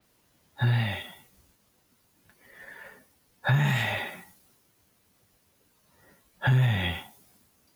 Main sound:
sigh